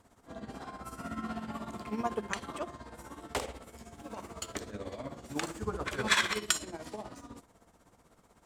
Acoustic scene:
restaurant